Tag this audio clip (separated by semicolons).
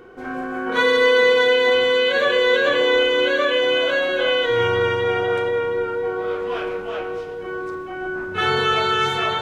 ambience; auditorium; Moscow; Moscow-Mayakovsky-Academic-theatre; musicians; music-rehearsal; people; Russia; Russian; theatre; theatre-auditorium